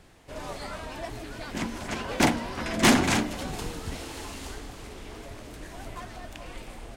Diving Board Close
RECORDING MADE AT THE DIVING BOARD, SPROING!! Recordings made at Barton Springs,a large naturally occurring swimming hole in Austin Texas. Stereo recording made with 2 omni lav mics (radio Shack) into a minidisc. transfered via tascam dm24 to computer for editing.
ambience, atmosphere, city, field-recording, human, pool, swimming, water